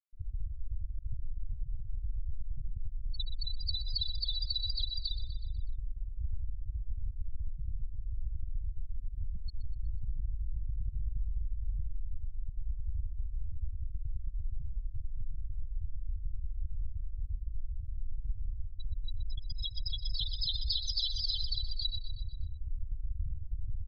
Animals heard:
Black-throated Blue Warbler, Black-throated Green Warbler, Ovenbird, Red-eyed Vireo